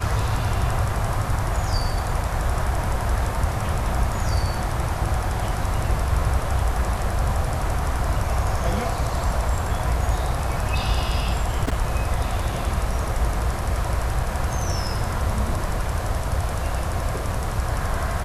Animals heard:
Red-winged Blackbird